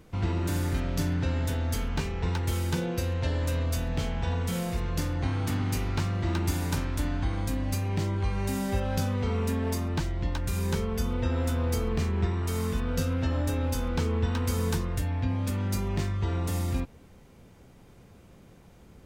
made in ableton live 9 lite - despite many crashes of ableton live 9 lite
;the program does not seem to work very well on my pc - luckily the program has
built in recovery for my midi projects after crashes occur.
- vst plugins : Balthor, Sympho, Alchemy, ToyOrgan, Sonatina Flute- Many are free VST Instruments from vstplanet !
bye
gameloop game music loop games organ piano sound melody tune synth ingame happy bells